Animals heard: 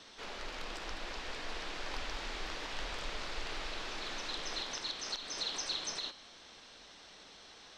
Ovenbird